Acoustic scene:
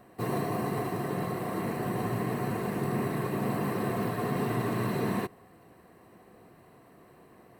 street